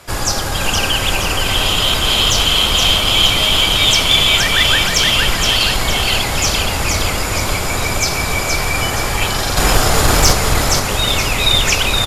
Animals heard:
Sulphur-breasted Bushshrike